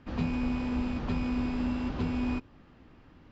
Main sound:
slide rail